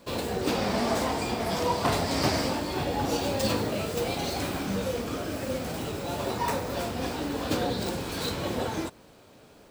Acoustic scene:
crowded indoor